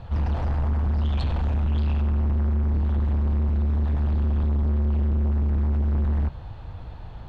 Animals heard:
Ovenbird, Red-eyed Vireo